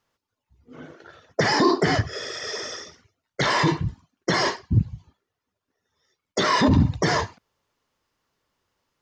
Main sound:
cough